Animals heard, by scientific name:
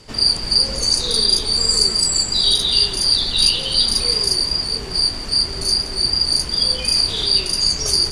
Gryllus campestris